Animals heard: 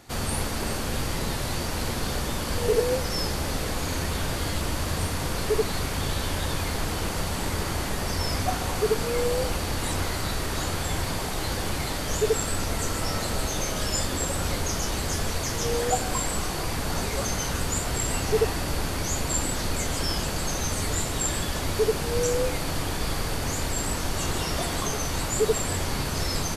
Andean Motmot, Steely-vented Hummingbird, White-tipped Dove